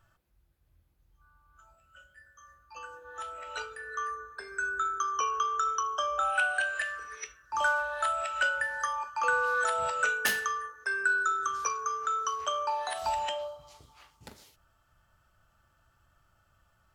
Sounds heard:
footsteps, light switch, phone ringing